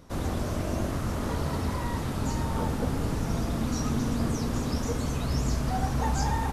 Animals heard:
Rufous-capped Warbler